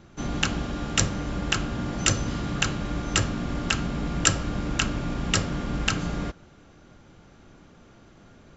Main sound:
valve